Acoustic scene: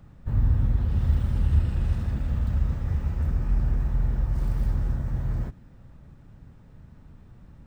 car